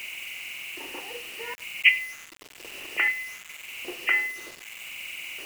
Pounding a metal stake with hammer v2
Pounding a metal stake with a sledge hammer.
wham, pound, ground, metal, whack, stake, hammer, sledge